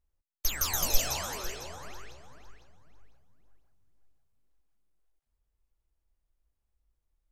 Laser shot 1
Single laser shot with following echo and swirl
sci-fi, weapon, shot, laser